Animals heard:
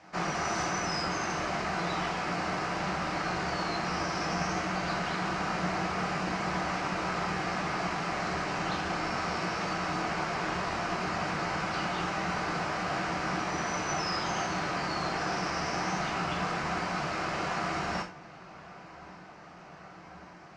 Black-throated Blue Warbler, Black-throated Green Warbler, Red-eyed Vireo